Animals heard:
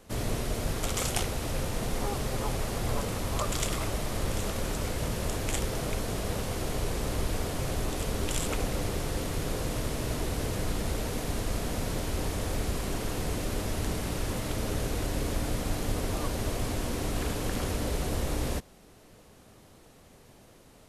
Canada Goose